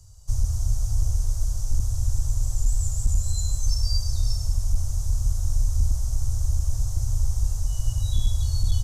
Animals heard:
Black-and-white Warbler, Hermit Thrush